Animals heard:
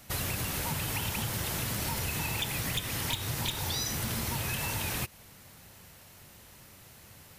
Gray-backed Camaroptera